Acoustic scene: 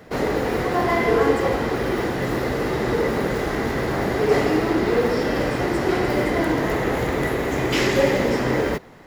subway station